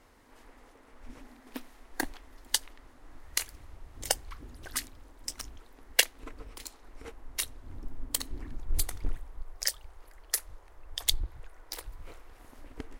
Walking through puddle
puddle, splash, wet, footsteps, walking, step, ground, steps, foot, water